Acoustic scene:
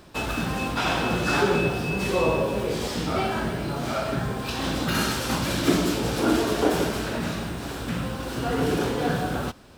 cafe